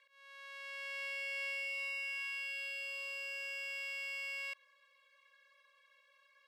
buzzring1-chiptone
8-bit, 8bit, arcade, chip, chippy, chiptone, decimated, game, lo-fi, retro, vgm, video-game, videogame